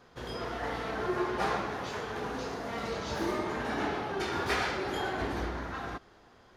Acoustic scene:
restaurant